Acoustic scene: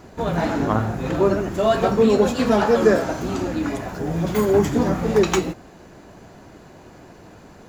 restaurant